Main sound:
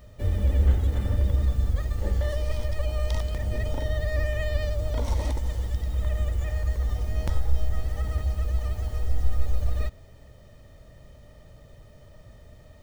mosquito